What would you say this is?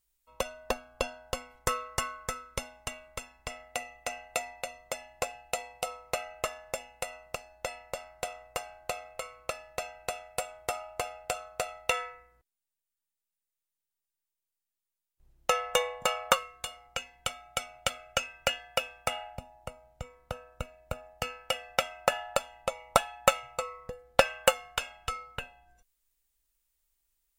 Rythmic Metal Drum
Aluminum container tapped by a finger and recorded by a Blue Yeti